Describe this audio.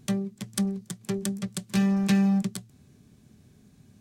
Sympatheque Guit B 5
jazz, music, jazzy
jazz, jazzy, music